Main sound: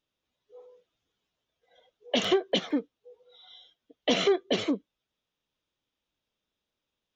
cough